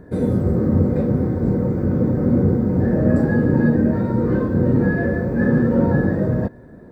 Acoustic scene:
subway